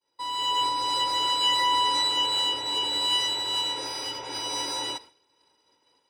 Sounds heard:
bowed string instrument, musical instrument, music